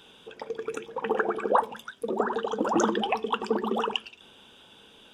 Water Bubbles 03
bubbles, splashing, straw